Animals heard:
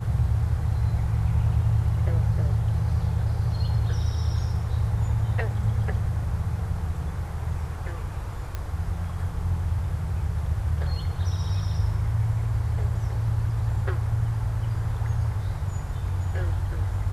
Eastern Towhee, Song Sparrow